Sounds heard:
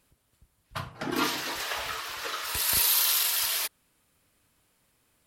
running water, toilet flushing